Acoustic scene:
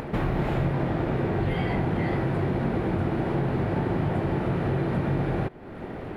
elevator